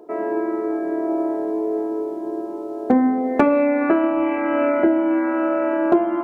Weisst-du-wieviel 2D200000
Me playing an old children's rhyme on my old, of-tune piano...